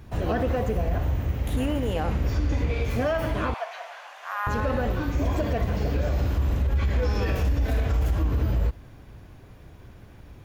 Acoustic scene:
subway station